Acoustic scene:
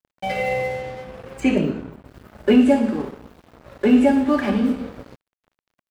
subway station